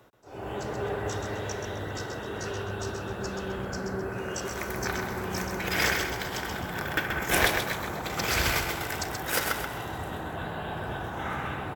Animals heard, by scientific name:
Magicicada cassini